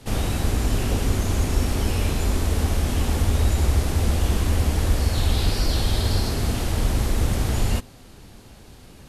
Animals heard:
Common Yellowthroat